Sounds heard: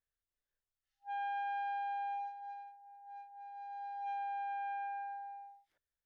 wind instrument and woodwind instrument, musical instrument, music